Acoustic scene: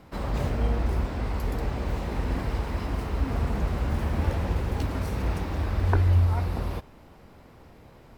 street